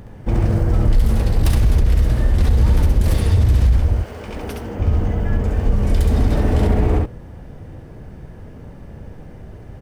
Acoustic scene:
bus